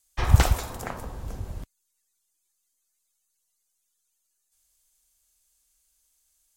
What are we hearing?
recording of dropping a stone on a metal bar